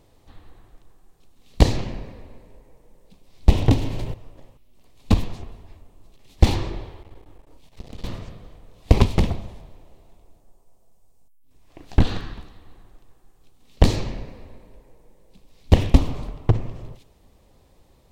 CLARKS Punches Hits heavier big boxing
reverb heavy body blows and falls.
punch, impact, thud, hit